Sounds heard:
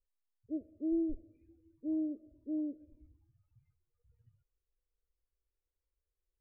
bird, wild animals, animal